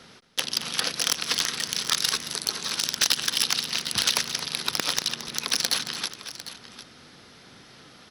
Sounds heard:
crackle, fire